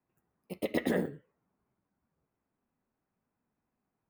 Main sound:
throat clearing